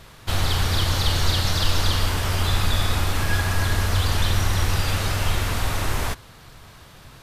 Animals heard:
Black-throated Green Warbler, Blue Jay, Ovenbird, Red-eyed Vireo